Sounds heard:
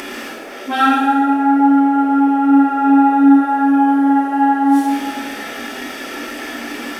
wind instrument and woodwind instrument, musical instrument, music